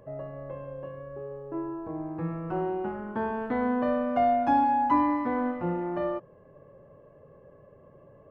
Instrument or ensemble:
solo piano